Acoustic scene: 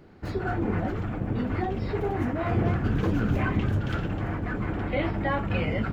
bus